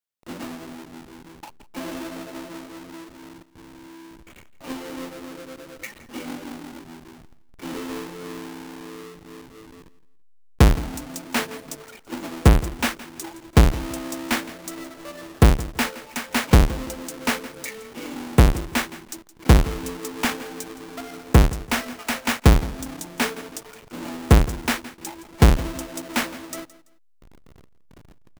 Lofi Loop Scoop
percs, drum-loop, perc-loop, lo-fi, groovy, music, garbage, lofi, beat, song, background-music, percussion-loop, quantized, instrumental, vintage, rubbish, hiphop